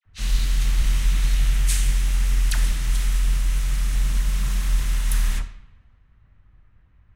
highway 441 red light
Binaural audio. Red light in America means stop, so the car I am in does exactly that. Not much else to say. You can hear some cars passing, and one in particular gives some nice creaking as it accelerates. You can hear it in the right ear.